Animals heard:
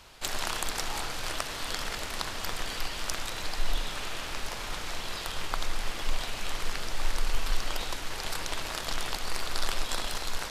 Common Raven, Red-eyed Vireo